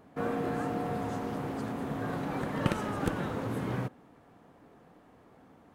Kremlin chimes on Red Square at midnight
chimes, midnight, square, russia, red, moscow, field-recording, kremlin, city